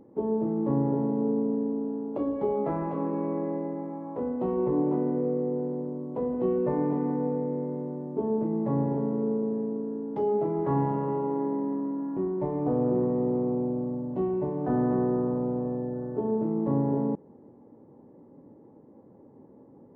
Piano loops 030 octave short loop 120 bpm
120, 120bpm, Piano, bpm, free, loop, reverb, samples, simple, simplesamples